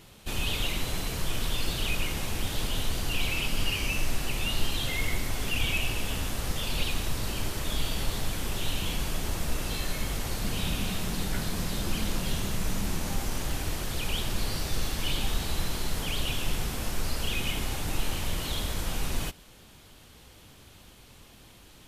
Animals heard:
Black-throated Blue Warbler, Eastern Wood pewee, Ovenbird, Red-eyed Vireo